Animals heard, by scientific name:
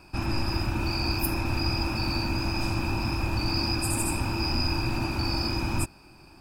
Hapithus saltator